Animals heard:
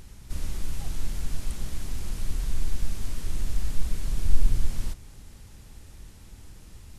Hawaiian Petrel